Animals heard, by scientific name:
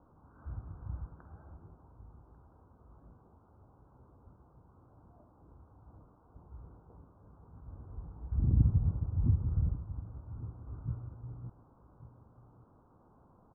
Popplepsalta aeroides